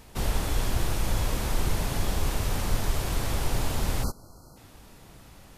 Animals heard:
Blue Jay